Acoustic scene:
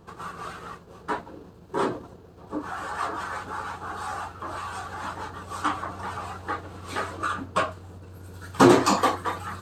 kitchen